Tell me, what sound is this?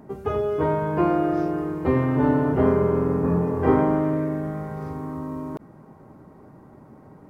Piano Passage 2
Some snippets played while ago on old grand piano